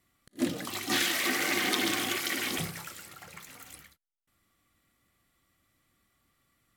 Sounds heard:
toilet flush, water, domestic sounds and home sounds